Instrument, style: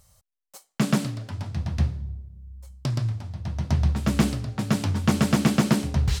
drum kit, rock